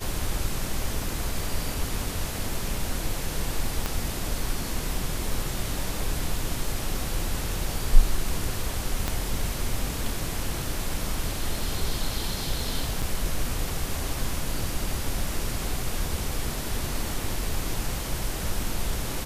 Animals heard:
Black-throated Green Warbler, Ovenbird